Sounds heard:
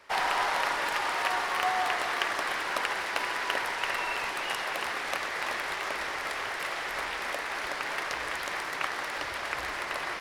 applause, cheering, human group actions